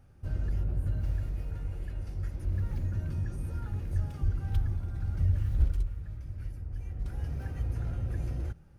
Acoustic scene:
car